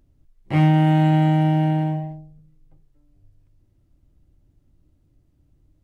Part of the Good-sounds dataset of monophonic instrumental sounds.
instrument::cello
note::D#
octave::3
midi note::39
good-sounds-id::4586
cello, Dsharp3, good-sounds, multisample, neumann-U87, single-note